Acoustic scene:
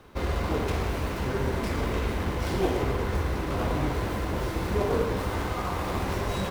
subway station